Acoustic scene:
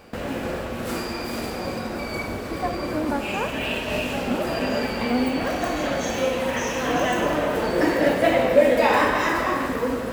subway station